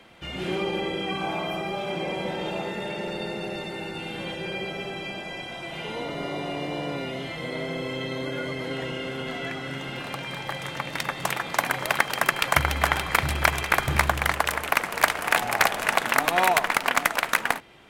Public singing
This is a recording of a spanish folk group, made in Madrid (Plaza Mayor).
community, public